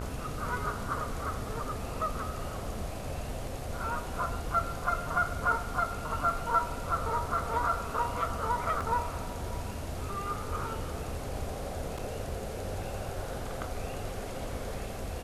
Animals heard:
Canada Goose